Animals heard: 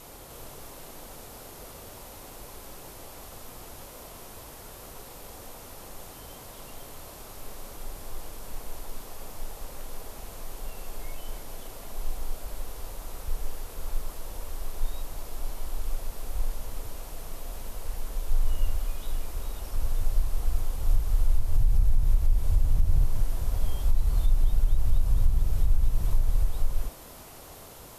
American Pipit, Hermit Thrush